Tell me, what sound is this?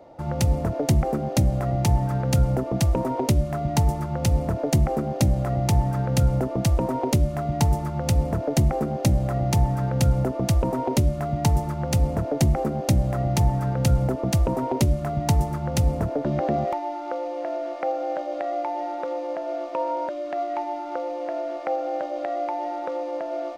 Jingles and Beats music
beats, sound